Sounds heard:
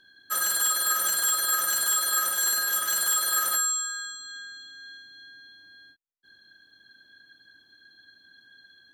telephone, alarm